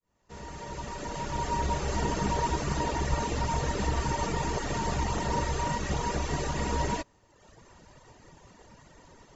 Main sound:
fan